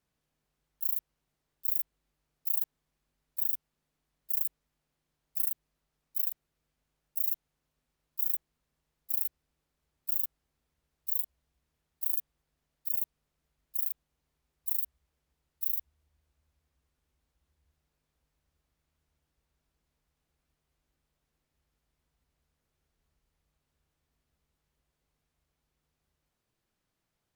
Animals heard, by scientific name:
Rhacocleis poneli